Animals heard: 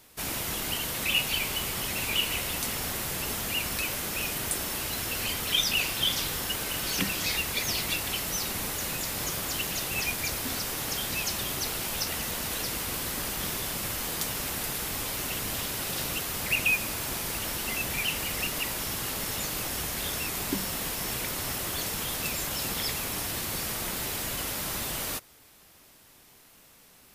Common Bulbul